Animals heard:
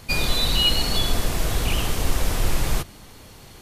Eastern Wood pewee, Hermit Thrush, Red-eyed Vireo